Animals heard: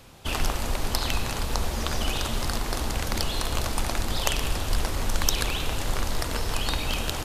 Red-eyed Vireo